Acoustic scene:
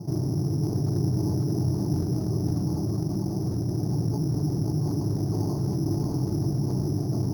bus